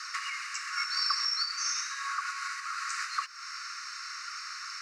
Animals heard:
Black-throated Green Warbler, Eastern Wood pewee, Hermit Thrush, Red-eyed Vireo